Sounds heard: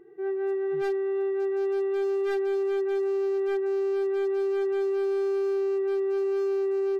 wind instrument and woodwind instrument, musical instrument, music